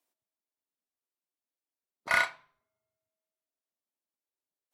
Impact wrench - Ingersoll Rand 5040t - Start against metal 4
Chicago Pneumatic model A impact wrench started four times against a sheet of metal.